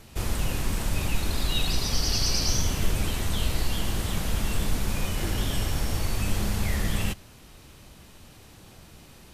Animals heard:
American Robin, Black-throated Blue Warbler, Red-eyed Vireo, Scarlet Tanager, Veery